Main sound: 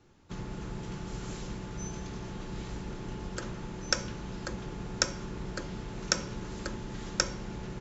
valve